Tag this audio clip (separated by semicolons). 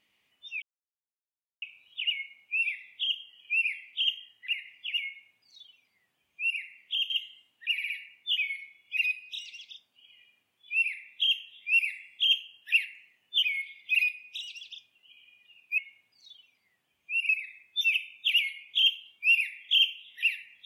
bird; bird-call; Bird-song; cardinal; spring-sounds